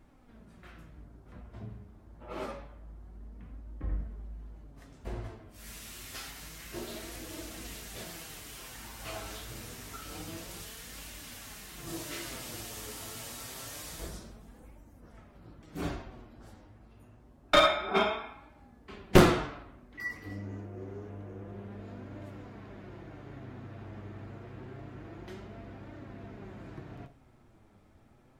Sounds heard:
cutlery dishes, footsteps, microwave, running water, wardrobe drawer open close